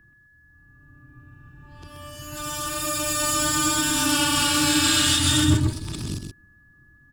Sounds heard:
screech